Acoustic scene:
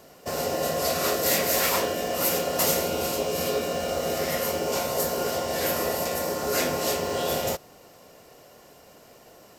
restroom